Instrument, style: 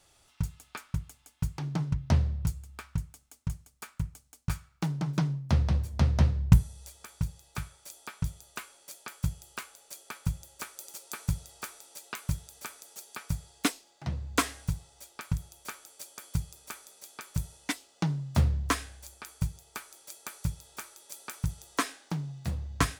drum kit, latin